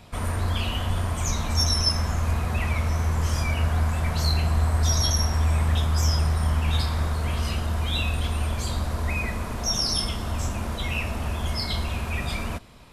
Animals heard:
Gray Catbird, Red-winged Blackbird